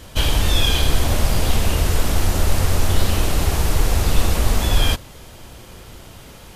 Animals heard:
Blue Jay, Red-eyed Vireo